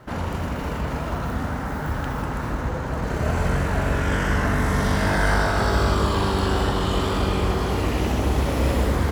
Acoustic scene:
street